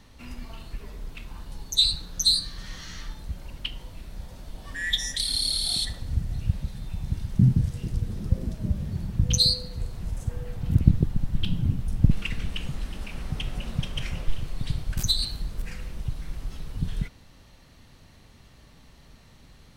birds outside my house